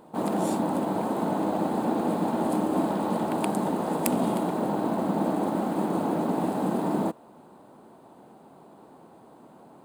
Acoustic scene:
car